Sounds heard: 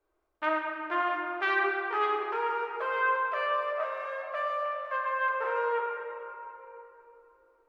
trumpet, brass instrument, musical instrument, music